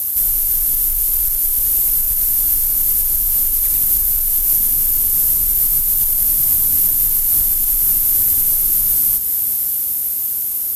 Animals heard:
Gray-crowned Rosy-Finch